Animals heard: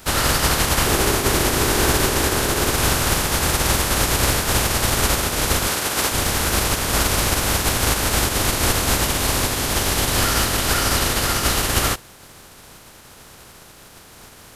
American Crow, Common Yellowthroat